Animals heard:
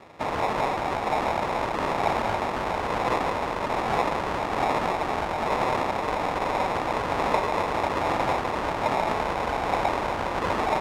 Indigo Bunting, Red-eyed Vireo